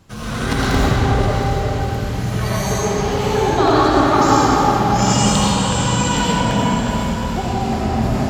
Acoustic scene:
restaurant